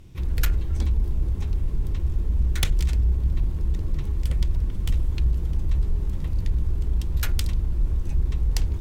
almost clean sound / dry
recorder As I remember on light semi profi microphone, little post production
recorded fire in hearth